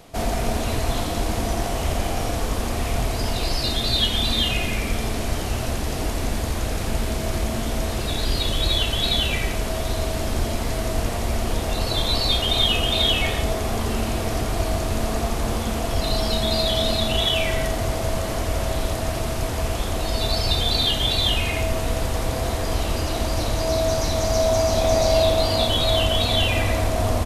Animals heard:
Ovenbird, Veery